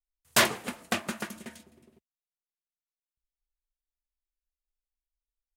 Architecture shapes and constrains the acoustical properties of sound. The built environment allows, within limits, particular variables that the adventurous field recordist can seize on to manipulate in the recording process. To think the built environment as a terrain of experimentation is one step towards denaturalizing the order of things and imagining another world.
Trash Can Echo #1 is a recording of the same trash can, in the same area, as 'Trash Can Roll.' It was recorded with a Tascam DR100. The difference, however, lies in the placement of the microphone. For this recording, the mic was held several meters away from the trash can, in the corner where the echo resounded loudest.
drum-kits, field-recording, found-sound, sample-pack